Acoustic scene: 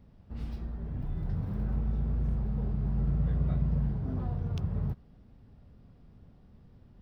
bus